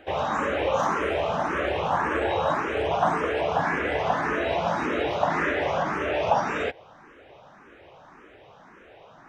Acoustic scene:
subway station